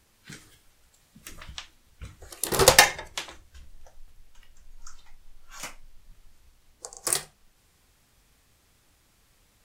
Nespresso coffee machine operation, including inserting the capsule at the beginning.
coffe, electric, machine, motor, Nespresso, noise